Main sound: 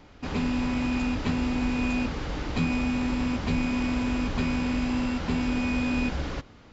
slide rail